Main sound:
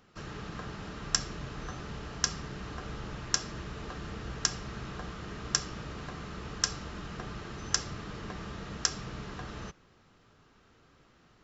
valve